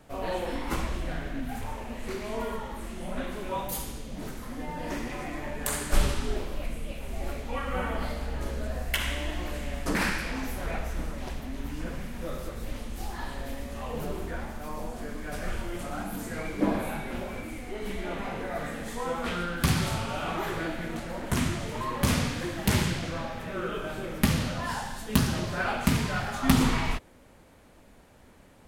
Volleyball Game
Game, Volleyball, Ball, noise, hit, being